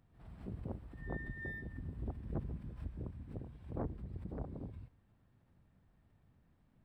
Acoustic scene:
street